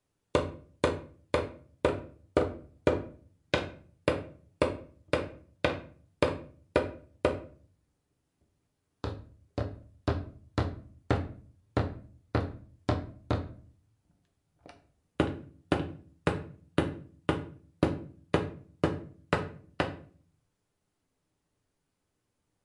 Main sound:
hammer